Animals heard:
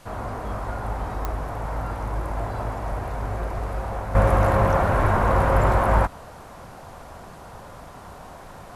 Canada Goose, Song Sparrow